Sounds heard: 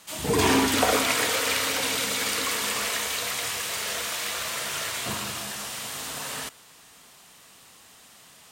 running water, toilet flushing